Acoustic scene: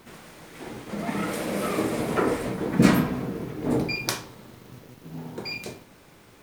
elevator